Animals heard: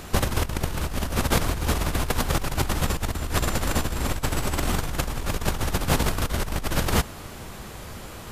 Golden-crowned Kinglet